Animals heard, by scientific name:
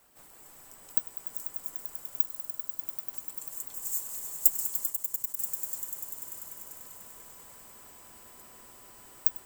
Cyrtaspis scutata